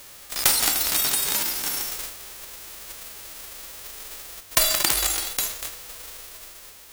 Kuppi rikki / Porcelain cup, small coffee cup, falls and breaks on the floor
Posliinikuppi, pieni kahvikuppi, putoaa ja rikkoutuu lattialle pari kertaa.
Äänitetty / Rec: Analoginen nauha / Analog tape
Paikka/Place: Yle / Finland / Tehostearkisto, studio / Soundfx archive studio
Aika/Date: 13.09.1985